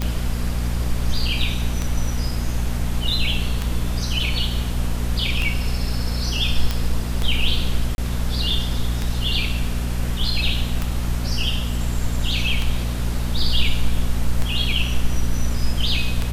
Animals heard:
Black-throated Green Warbler, Dark-eyed Junco, Eastern Wood pewee, Golden-crowned Kinglet, Ovenbird, Pine Warbler, Red-eyed Vireo